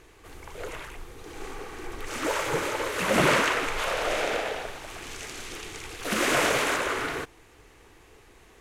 Closer take of soft waves splashing on the pebbles of a beach in Gaspé Bay, Quebec Canada. For a take still closer please listen to 20080808.wawes.pebbles.closeup. Recorded with two Shure WL183 capsules into a Fel preamp and Edirol R09 recorder.
beach, field-recording, nature, splashing, water, wave